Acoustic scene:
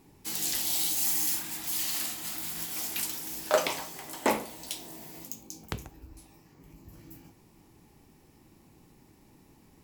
restroom